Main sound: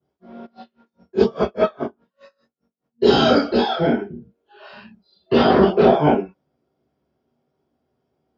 cough